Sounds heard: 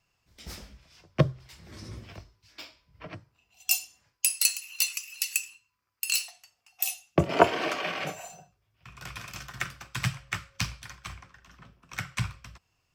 cutlery dishes, footsteps, keyboard typing